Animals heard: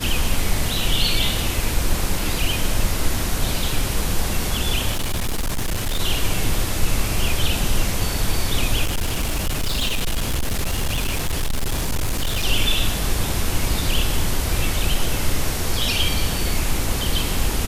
Black-throated Green Warbler, Red-eyed Vireo